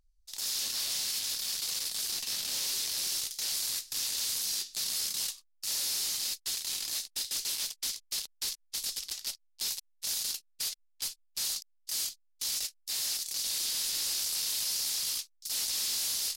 Electricity Energy 1
[Warning: LOUD SOUND! Lower the volume if too loud!]
Need some powerful burst of energy that zaps out of control? This electrifying sound effect can shock all senses of audible for any media scenarios!
(Recorded with Zoom H1, Mixed in Cakewalk by Bandlab)
Electric, Zap